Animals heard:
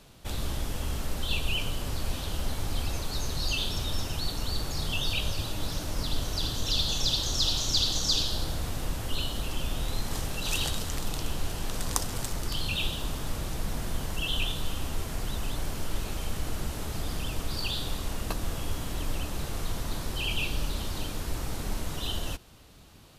Eastern Wood pewee, Indigo Bunting, Ovenbird, Red-eyed Vireo